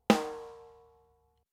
Snare sample - 2015 - 8 Gentle
Snare_sample_-_2015_-_8_Gentle